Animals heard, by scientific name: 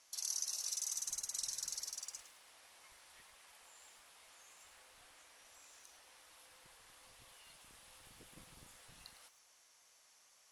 Magicicada cassini